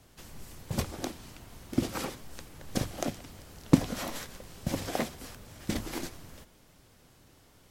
soil 15a darkshoes walk
Walking on soil: dark shoes. Recorded with a ZOOM H2 in a basement of a house: a wooden container placed on a carpet filled with soil. Normalized with Audacity.
walking, step, footsteps, walk, footstep, steps